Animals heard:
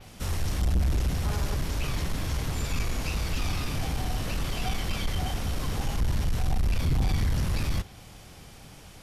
Brown Jay